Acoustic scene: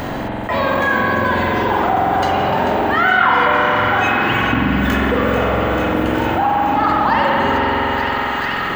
residential area